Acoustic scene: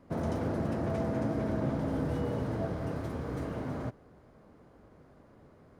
bus